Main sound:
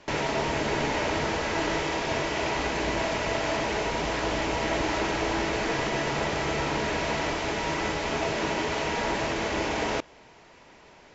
fan